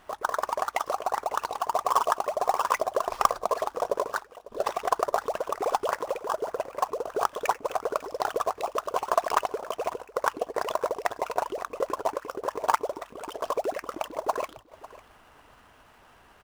bubbles thru straw
thru, bubbles